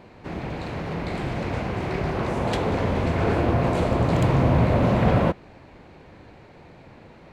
808 Russell Square train 2
A tube train arrives and leaves. The classic announcement "please stand clear of the closing doors". The sound of a suitcase being wheeled along the platform. Recorded in the London Underground at Russell Square tube station.